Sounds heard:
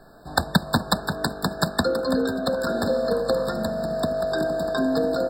coffee machine, keyboard typing, phone ringing